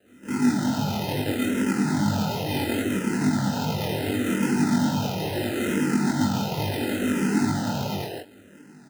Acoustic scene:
residential area